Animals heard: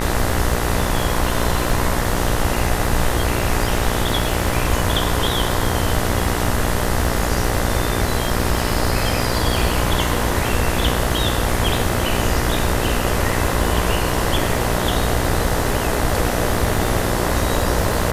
Black-headed Grosbeak, Orange-crowned Warbler